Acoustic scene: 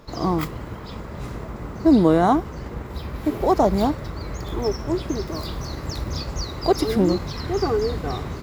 park